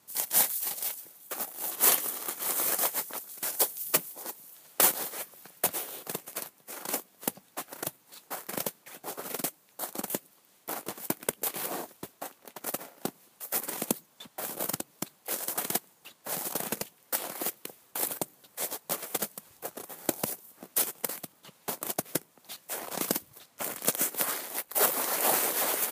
Snow and shovel
Different snow sounds, footsteps shovel and more
cold, footsteps-in-snow, shovel, snow, snow-sounds, winter